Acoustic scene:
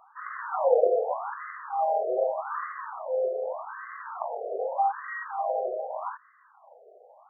elevator